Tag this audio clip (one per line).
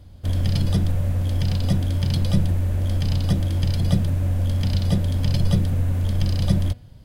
ambient
effect
field-recording
sample
sound